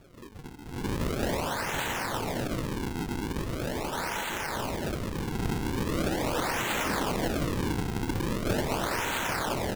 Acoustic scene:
restroom